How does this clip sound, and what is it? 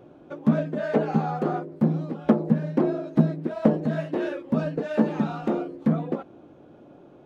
Wedding song
Arabic, Drums, grooup, men